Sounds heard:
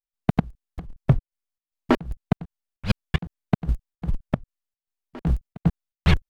scratching (performance technique), musical instrument, music